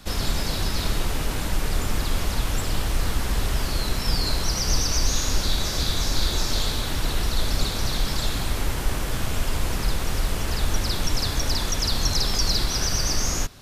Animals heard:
Black-throated Blue Warbler, Ovenbird